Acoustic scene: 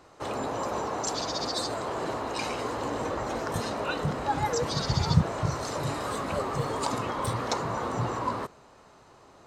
park